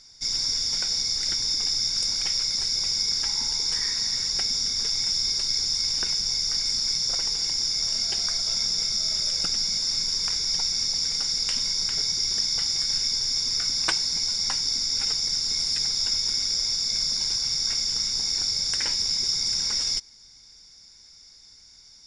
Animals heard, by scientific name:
Boana albopunctata